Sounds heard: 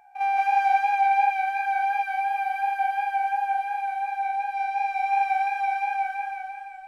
wind instrument and woodwind instrument, musical instrument, music